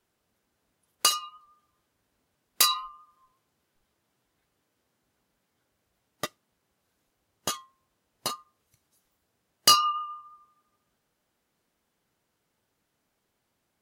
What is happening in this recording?
Wobbly Can Tings
I spanked a can of deodorant with a pair of nail clippers.
It was a very naughty can of deodorant.
tin, metallic, clang, ting, metal, ding, clank, can